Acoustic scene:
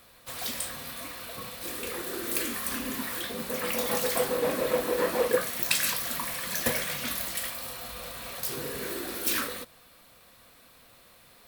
restroom